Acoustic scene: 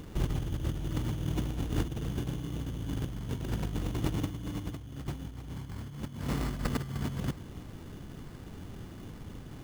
street